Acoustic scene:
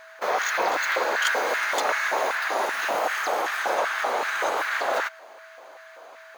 street